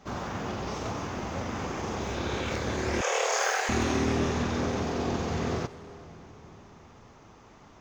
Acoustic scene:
street